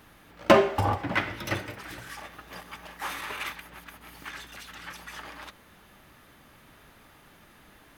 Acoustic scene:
kitchen